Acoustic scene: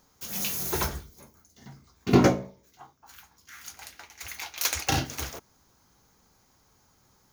kitchen